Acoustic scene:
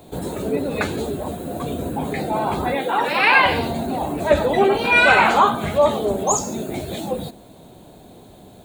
park